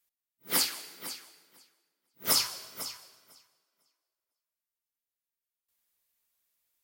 A couple laser zips I made for a graphic. Go well with quick, light, small zips.
quick, laser, zip, woosh, zing